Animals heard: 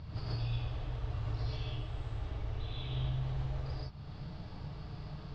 Red-eyed Vireo